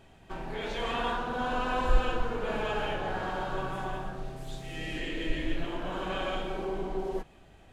sagrada familia cathedral midnight mass 2
atmosphere, cathedral, church, ambience